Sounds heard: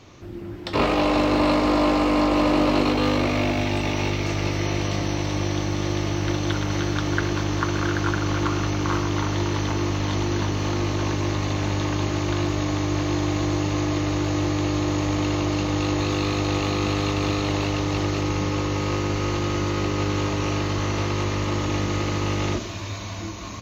coffee machine